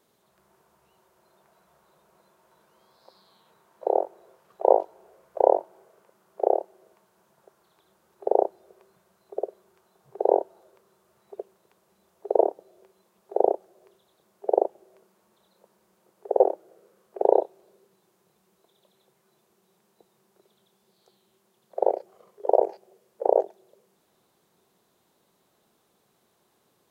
Frog Croaking
A dual mono field-recording of a solitary frog (Rana temporaria) croaking at the beginning of the mating season. Rode NTG-2 > FEL battery pre-amp > Zoom H2 line in.
pond, croaking, rana-temporaria, field-recording, frog, plop, mono, croak